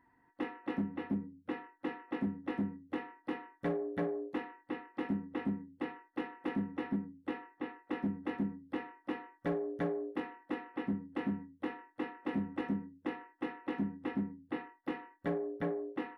Ethnic Drum Loop - 6
Ethnic hand drum loop.